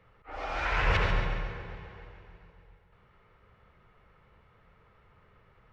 Percussion sound with reverb effects processed with cool edit 96.
drum, percussion, reverse, free, sample